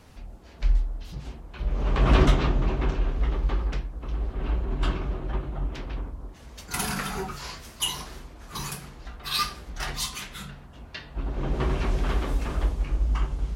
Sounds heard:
footsteps, wardrobe drawer open close